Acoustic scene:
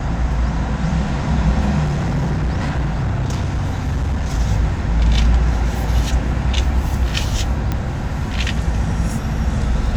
residential area